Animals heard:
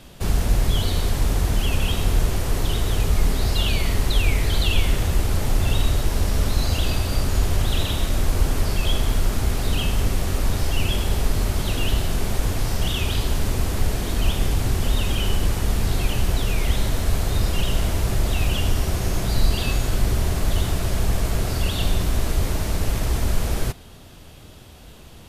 Black-throated Green Warbler, Northern Cardinal, Red-eyed Vireo